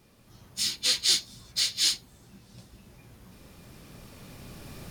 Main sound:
sniff